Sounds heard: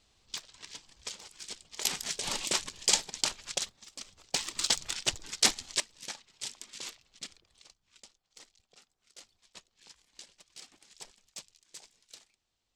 run